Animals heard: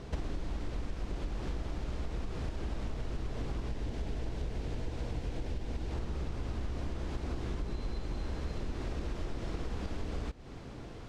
White-throated Sparrow